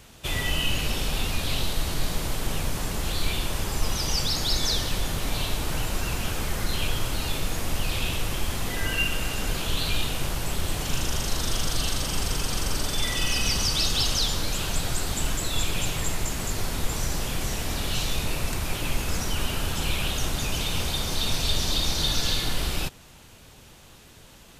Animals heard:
American Crow, American Robin, Blackburnian Warbler, Chestnut-sided Warbler, Ovenbird, Red Squirrel, Red-eyed Vireo, Wood Thrush